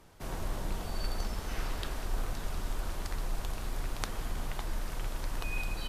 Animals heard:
Hermit Thrush